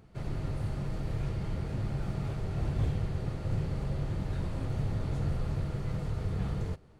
inside a tram in Zurich, Switzerland.
ambience, inside, public, rail, train, tram, transport, transportation